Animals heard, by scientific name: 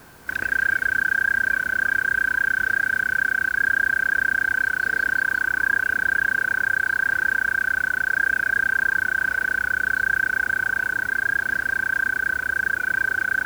Gryllotalpa gryllotalpa